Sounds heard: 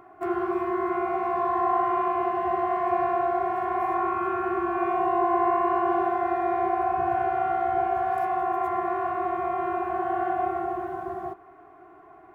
siren, alarm